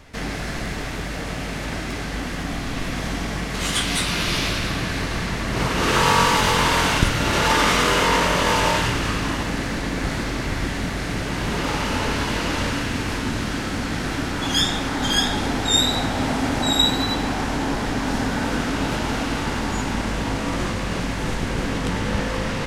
collab-20220510 Benzinera Cars Humans Nice Simple
Urban Ambience Recording in collab with La Guineueta High School, Barcelona, April-May 2022. Using a Zoom H-1 Recorder.
Simple, Humans, Nice